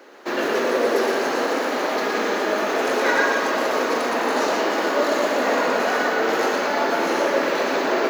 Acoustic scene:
crowded indoor